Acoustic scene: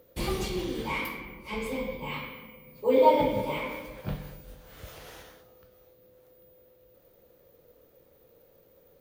elevator